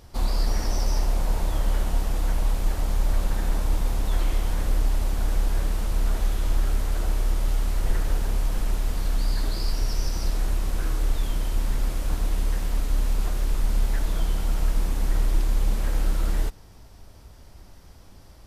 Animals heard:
Northern Parula, Red-winged Blackbird